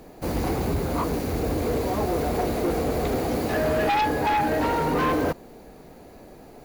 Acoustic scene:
subway